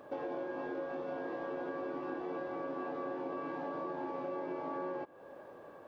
white noise +paulstretch+delay
audacity, noise, paulstretch